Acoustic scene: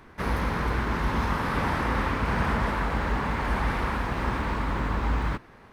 street